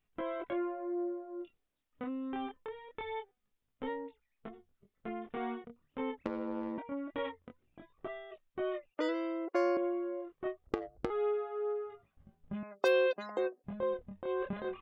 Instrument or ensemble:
acoustic guitar